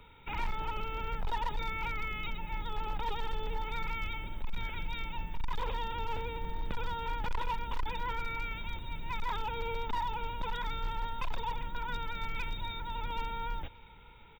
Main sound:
mosquito